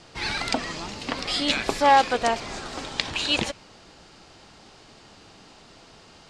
newjersey OC bwpizzaloop
Loopable snippets of boardwalk and various other Ocean City noises.
loop, ocean-city, field-recording